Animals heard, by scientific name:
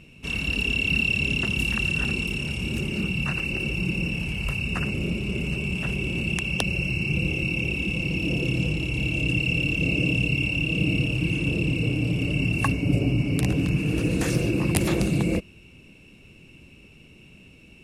Oecanthus californicus